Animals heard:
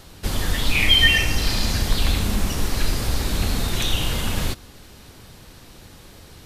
Chestnut-sided Warbler, Mourning Warbler, Red-eyed Vireo, Wood Thrush